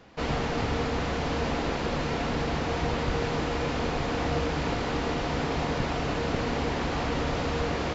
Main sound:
fan